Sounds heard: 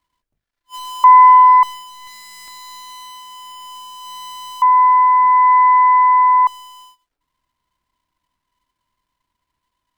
wind instrument and woodwind instrument, musical instrument, music